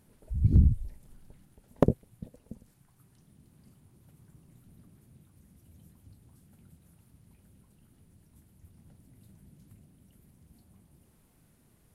Thunderstorm, light rain
Taken from the Intro of my last music release "Healing Thunder"
thunder, rain, thunderstorm, rainstorm, storm, nature, lightning, field-recording, weather